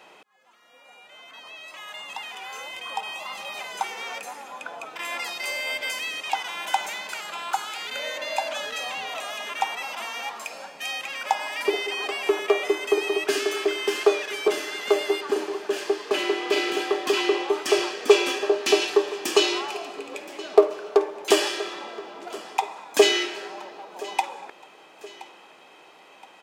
Chinese Traditional Ritual 1
Stereo recording of some ritual music using chinese musical instruments. A traditional Chinese ritual had been performed in the public open area of a housing estate. Chinese musical instruments and human voices were used. They prayed to a Monkey God for keeping them safe. Elderly were chatting and watching the ritual. Recorded on an iPod Touch 2nd generation using Retro Recorder with Alesis ProTrack.
traditional, hong-kong, ritual, chinese